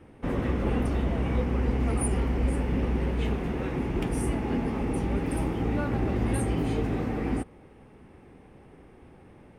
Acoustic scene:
subway